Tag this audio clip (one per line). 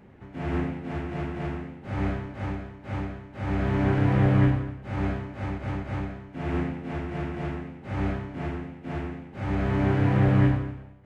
atmosphere
cello
music
sound
ambience